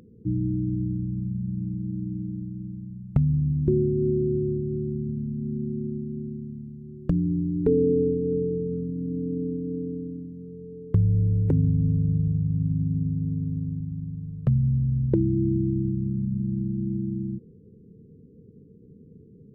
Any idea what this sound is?
Tones Retro Soothing Radiohead Bell
Soothing bells calming your mind. Kind of getting Radiohead Kid A vibes over here.
soothing, relaxation, analog, magic, asmr, vintage, retro, tone, relax, oldschool, bell